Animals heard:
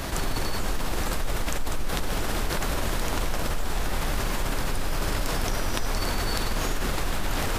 Black-throated Green Warbler